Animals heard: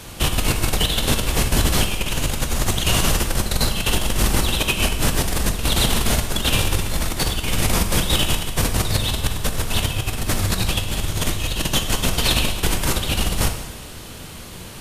Black-and-white Warbler, Red-eyed Vireo